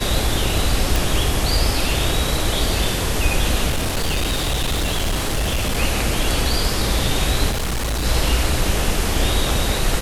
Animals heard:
Eastern Wood-Pewee, Red-eyed Vireo, unidentified bird